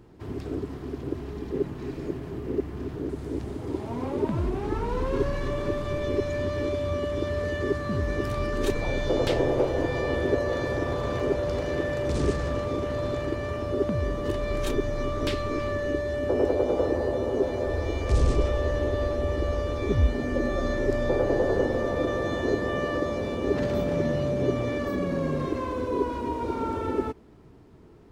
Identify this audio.
german match to poland 1939 war time v2
troops, war-time, air-ride, bombs, world-war-2, tanks, voice, 1939, plains